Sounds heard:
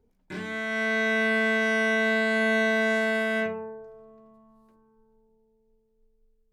bowed string instrument, musical instrument, music